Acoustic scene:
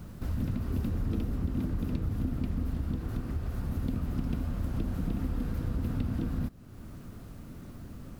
bus